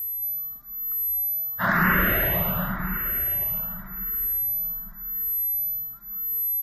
Crash Thud
A loud single crash in a quite a large room as if something heavy was droped. Slight echo.
Crash, boom, echo, hit, thud